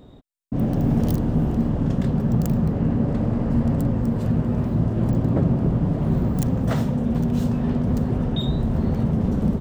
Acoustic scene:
bus